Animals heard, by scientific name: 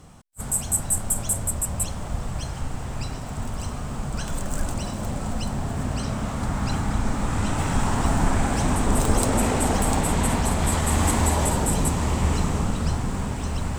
Yoyetta celis